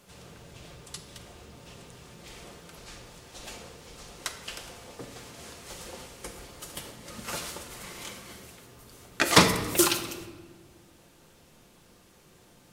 Assorted can foley
Food cans being handled
foley, dead-season